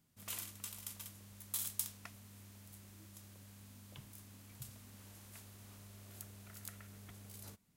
Kochendes Wasser auf Herd
this crackling noise came when some hot water got out of the pot while i was cooking water for my noodles :) sounds a little bit like electricity though